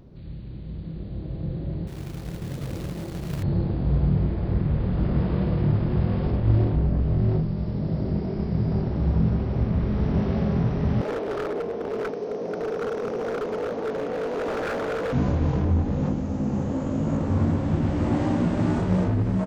powering up
aliens, computer, engine, laser, motor, noise, ship, spaceship, weird